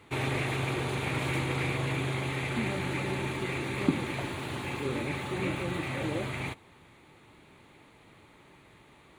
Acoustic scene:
residential area